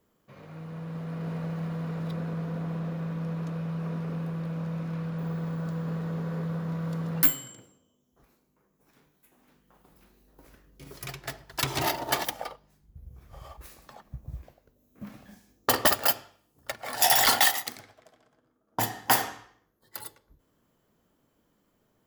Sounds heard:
cutlery dishes, footsteps, microwave